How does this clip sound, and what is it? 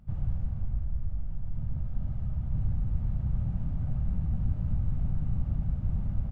Raging thunderstorm
I synthesized a sound that sounds like the rage of a thunderstorm
lighting, rainstorm, synthesizer, thunder